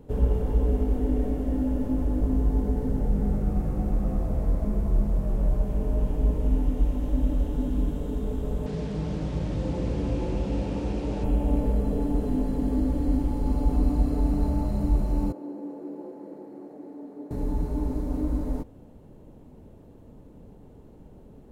Shadow Maker-Garden
Now take a look out of a window and see the old and haunted garden.
What you hear is the sound of an old mystic Engine, or something else, i don´t know. it haunts this old house for almost ten years. Will you discover the truth of tze old Stairs leading up on the next floor? I made it with Audacity. Use it if you want, you don´t have to ask me to. But i would be nice if you tell me, That you used it in something
Horror, Creature, Maker, Film, Free, Sound, Creepy, Dark, Public, Cinematic, Drone, Shadow, Halloween, Evil, Cellar, Movie, Nightmare, Passing, Ambiance, Atmosphere, Engine, Entrance, Scary, Hall, Ambient, Light, Spooky, Ghost, Ambience, Fantasy